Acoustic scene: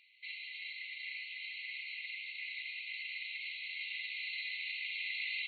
street